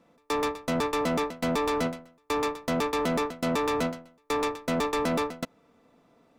Some recordings using my modular synth (with Mungo W0 in the core)